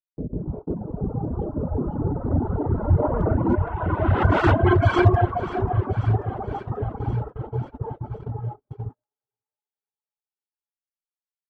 whoosh motron very low
SFX for a sci-fi whoosh.
sfx, whoosh, sci-fi